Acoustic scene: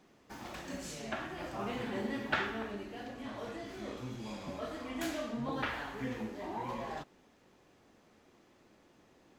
crowded indoor